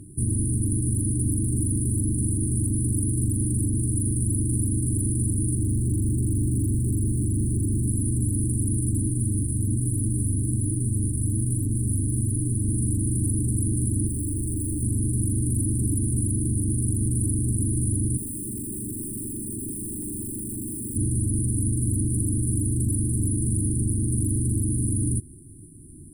Recorded on Zoom H6. Very old fridge Океан-4 (Ocean-4) Russia.